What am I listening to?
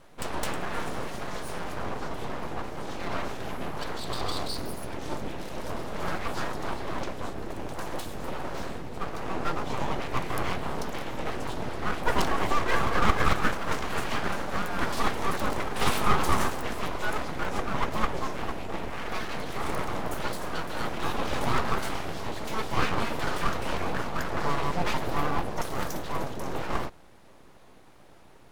walla hum of voices, cafe ext, people talking3. Amsterdam, Nes EG14
Recording near a cafe with people outside, recorded with a Sony PCM D-50 in 2014
Amsterdam, cafe-ext, hum-of-voices, Netherlands, people, talking, voices, walla